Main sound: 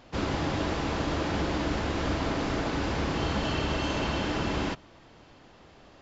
fan